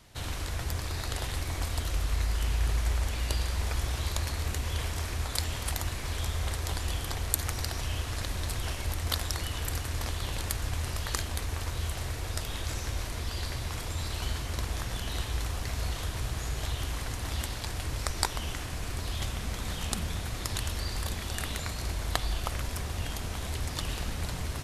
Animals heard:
Eastern Wood-Pewee, Red-eyed Vireo